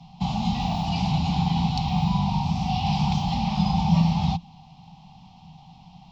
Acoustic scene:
restaurant